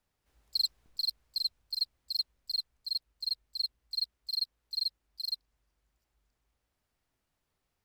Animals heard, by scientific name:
Gryllus bimaculatus